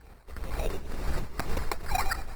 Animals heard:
Omao, Warbling White-eye